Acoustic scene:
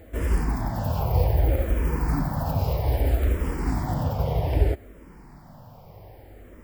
park